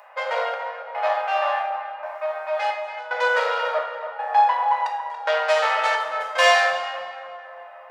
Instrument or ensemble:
solo piano